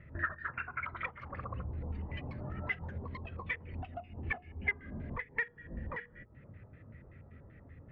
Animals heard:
Erckel's Francolin